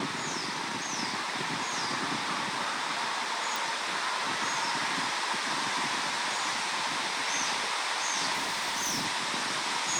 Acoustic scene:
park